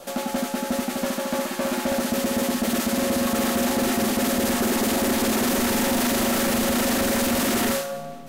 550 Sonic Drum Roll
The new version of the Sonic Drum Roll sound effect.
I was permanently deleting the old sound effect because of my new album "999 Gaming Sound Effects for Editing" - here is the older version
Sound ID is: 593618
drum, Loonerworld